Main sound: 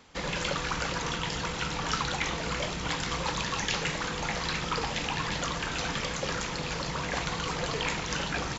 pump